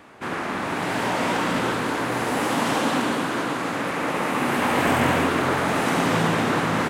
crossing cars drive past
crossing, cars drive past
Recording: Tascam HD-P2 and BEYERDYNAMIC MCE82;